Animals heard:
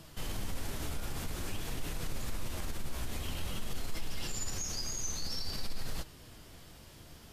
Black-throated Blue Warbler, Brown Creeper, Red-eyed Vireo